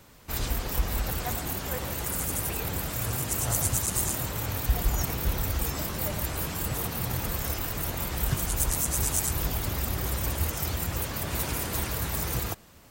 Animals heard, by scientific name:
Pseudochorthippus parallelus